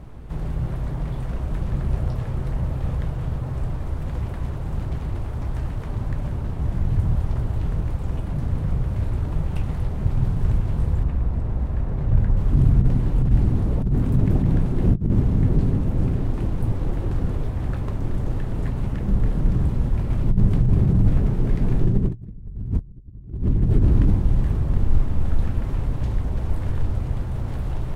USB mic direct to laptop, some have rain some don't.
field-recording, storm, thunder